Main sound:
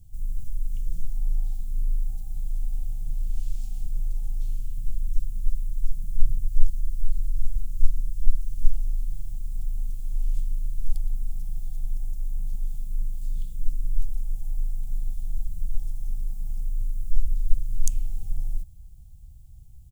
mosquito